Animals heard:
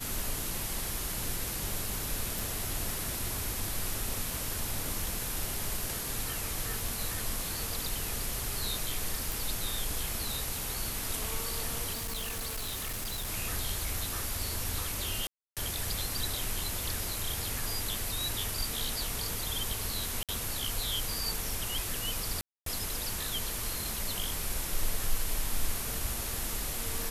Eurasian Skylark